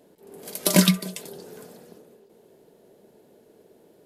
Testing my iPhone 6 Plus's (mono) microphone with Voice Memos. Pooping in a toilet. Disgusting. I am gross, ain't I?